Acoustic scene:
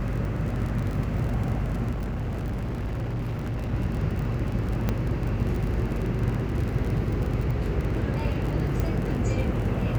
subway